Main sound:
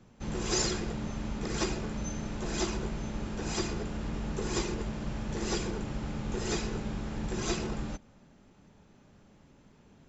slide rail